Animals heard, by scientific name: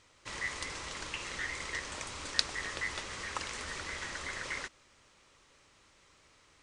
Boana bischoffi